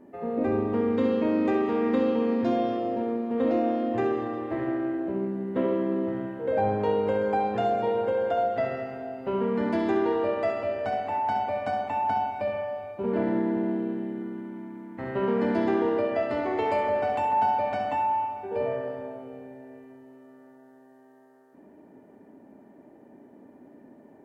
Over the city Piano theme
improvisation, theme, film, movie, melancholic, cminor, piano, cinematic